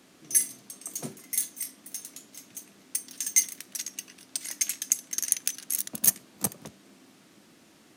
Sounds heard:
keychain, wardrobe drawer open close